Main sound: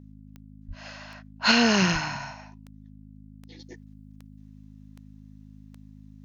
sigh